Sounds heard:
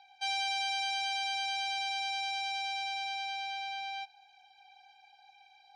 guitar, plucked string instrument, musical instrument, music